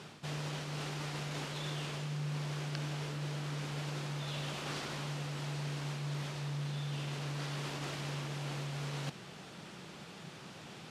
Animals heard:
Blue-headed Vireo